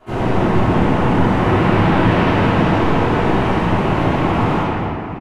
Storm waves breaking on sandy beach in Bournemouth - clean recording
Clean recording with no wind noise of big waves breaking on a sandy beach at night, from a few metres away. Recorded handheld on a Tascam DR-22WL with a Rycote softie in practically windless conditions.
ocean, sea, white-noise, seaside, stereo, wildtrack, big, sandy-beach, clean-recording, coast, tascam, storm, soft, atmos, surf, booming, nature-sounds, beach, sand